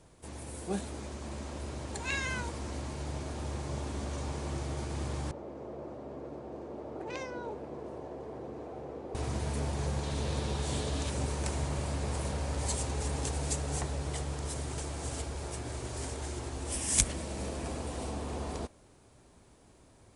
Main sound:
cat meow